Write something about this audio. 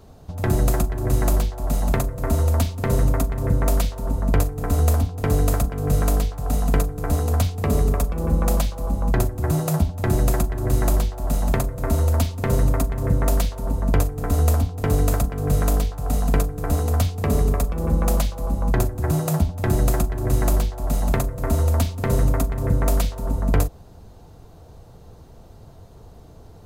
chill music
music, percussion-loop, song, ambient, improvised, chill, loop